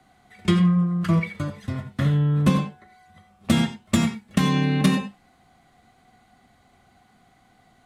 Dmajor jazzy2 100bpm
Part of the guitarholica pack.
Jazz, rock, pop ... you decide !